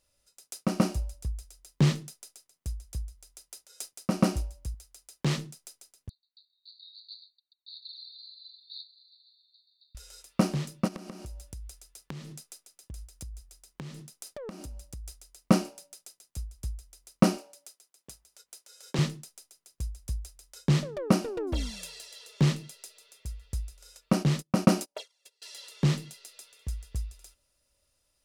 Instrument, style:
drum kit, rock